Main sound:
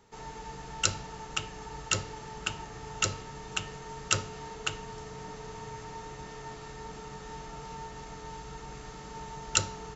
valve